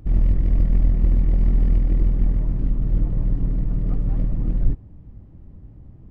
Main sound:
ship or boat